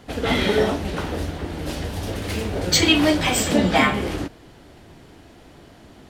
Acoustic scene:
subway